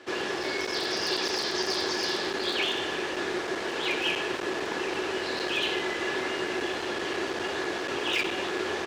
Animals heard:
Hermit Thrush, Ovenbird, Red-eyed Vireo